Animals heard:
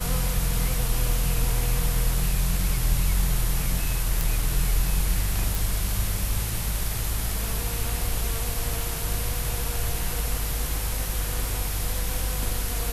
Eurasian Skylark